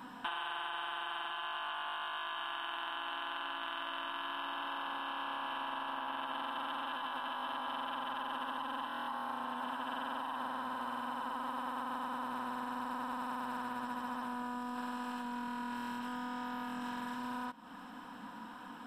Another sound made from a snippet of a human voice mangled in Cool Edit 96 to simulate a voice exploding through space naked.